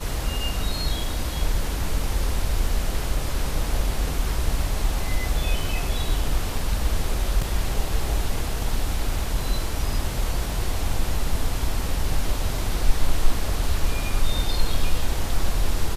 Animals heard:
Hermit Thrush